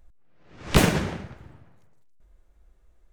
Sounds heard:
fireworks, explosion